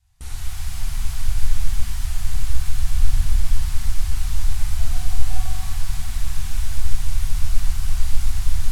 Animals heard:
Hawaiian Petrel